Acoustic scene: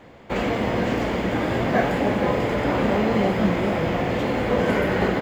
cafe